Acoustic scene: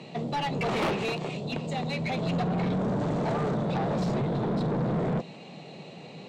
car